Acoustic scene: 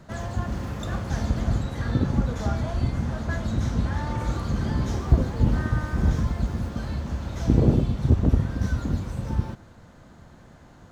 street